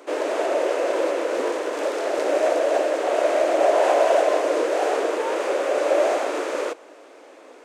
210523 1598 FR Blizzard
Blizzard !
This audio comes from a recording I made during a very windy day at Cap de la Chèvre (Brittany, France), to which I applied a hard low-cut filter to make it sound similarly as blizzard would.
Hope you like it !
howling, gust, strong, Alaska, blowing, soundscape, France, atmosphere, north-pole, Antarctic, south-pole, high-mountain, typhoon, rain, sand, storm, ambience, arctic, hurricane, Siberia, blizzard, field-recording, wind, howl, windy, snow, cyclone, ice, Brittany, Iceland